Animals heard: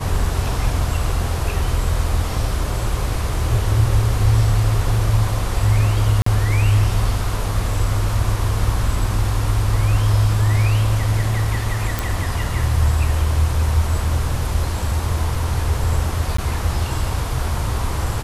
Northern Cardinal